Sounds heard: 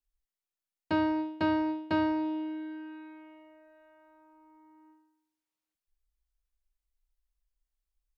piano, keyboard (musical), musical instrument, music